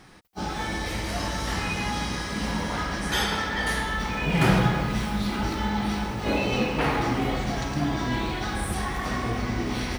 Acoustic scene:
cafe